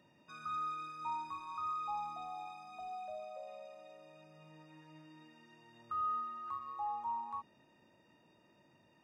Piras0intro
Mistyc sound for intro.
Made with Propellerhead reaso for cronache di narnia
NARNIA, INTRO, BELLS